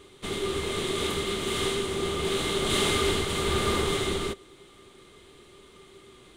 Rainstorm against windows
A rainstorm battering against the windows and roof of a conservatory with water dripping from a leak in the roof.
Recorded on a ZOOM H4n
Conservatory, Dripping, Glass, House, Rain, Storm, Weather, Window